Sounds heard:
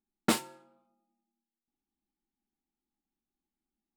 snare drum, drum, percussion, musical instrument, music